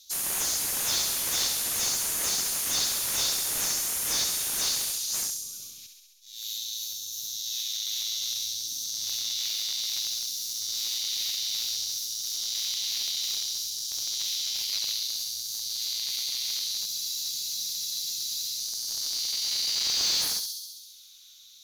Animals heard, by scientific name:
Fidicina toulgoeti